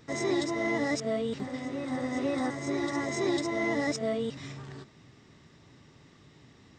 Good-Bye, My love
This is me singing, though its speed up and the pitch is kinda high. something you could ad to Dubstep or an song. my voice and my Lyrics, link me if you've done something with it.
Sining, Echo, Chop, Vocal